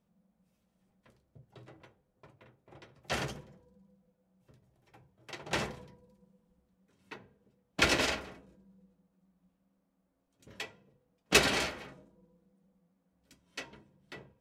Banging metal and it makes an echo